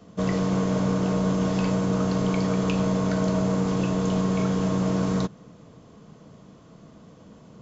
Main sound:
pump